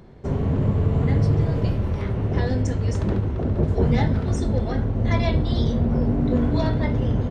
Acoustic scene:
bus